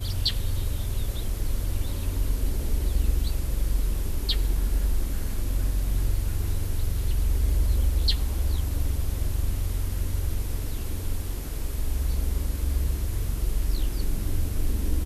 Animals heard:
Eurasian Skylark, Japanese Bush Warbler